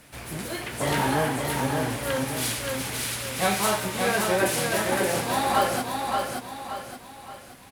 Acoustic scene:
crowded indoor